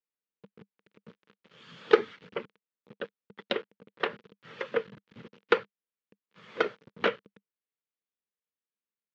This is the sound of a person moving back and forth while sitting on an old dining room chair.